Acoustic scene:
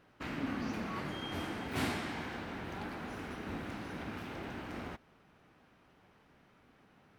subway station